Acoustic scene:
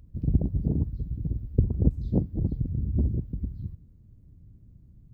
park